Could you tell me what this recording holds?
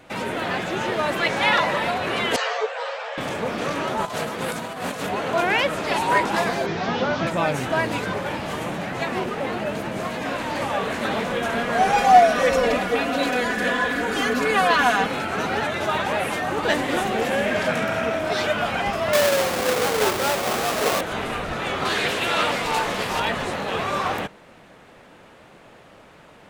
crowd ext large after parade1 moving with yelling shouting fun also good for protest Montreal, Canada
yelling, protest, fun, good, ext, Montreal, Canada, large, parade, after, crowd, shouting, also, moving